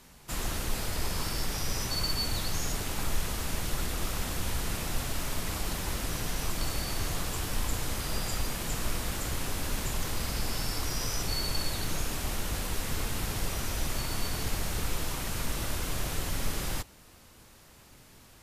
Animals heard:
Black-throated Green Warbler